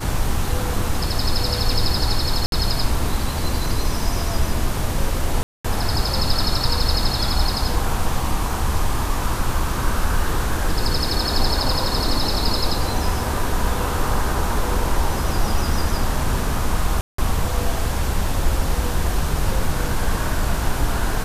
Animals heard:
Dark-eyed Junco, Yellow-rumped Warbler